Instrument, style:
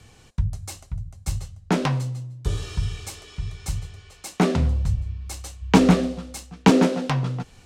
drum kit, hiphop